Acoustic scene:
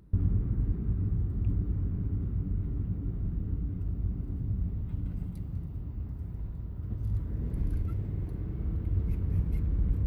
car